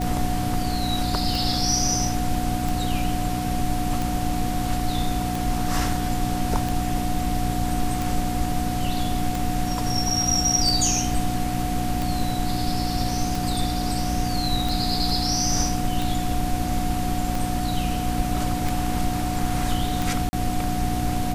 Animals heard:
Black-throated Blue Warbler, Black-throated Green Warbler, Blue-headed Vireo